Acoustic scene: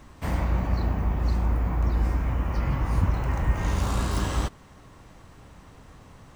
street